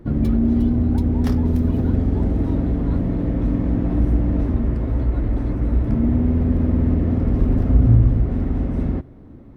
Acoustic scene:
car